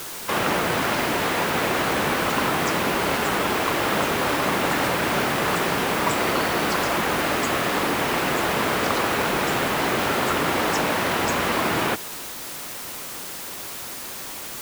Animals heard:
Black-throated Green Warbler